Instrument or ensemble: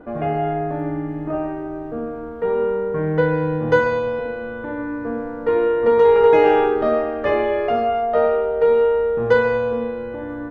solo piano